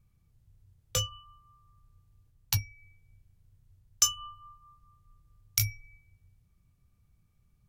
Simple tapping of glass with a two different sized spoons.
Confederation College Interactive Media Development - IM314 Sound & Motion III.
clang, glass, glassware, spoon, tap, tapping